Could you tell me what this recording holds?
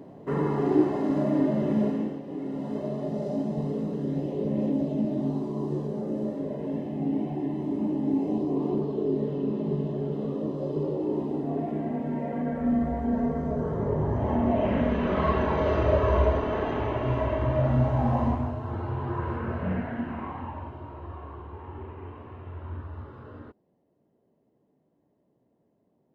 Darkness Of the mind
Sounds made Using virtual instruments. This makes the sound alot sharper to hear and makes many instruments sound clearer than other instruments you can't hear before.
Room, Residential, City, Street, Indoors, Industrial, Tone, Road, Pass, Traffic, Distant